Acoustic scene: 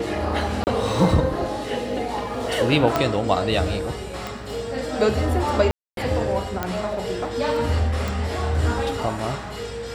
cafe